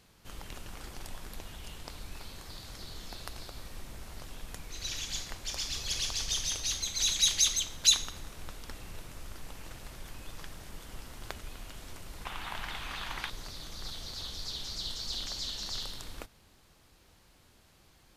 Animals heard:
American Robin, Ovenbird, Tufted Titmouse